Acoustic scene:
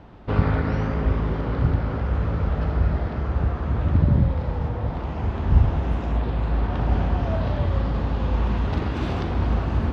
residential area